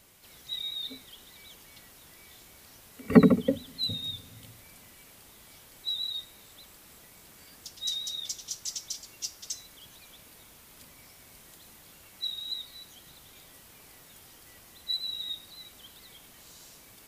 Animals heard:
Little Weaver, Red-backed Scrub-Robin